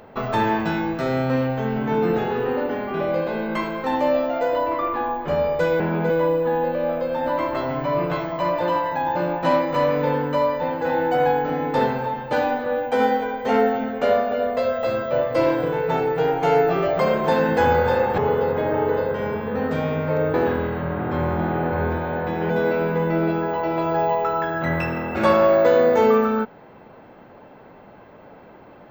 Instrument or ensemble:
solo piano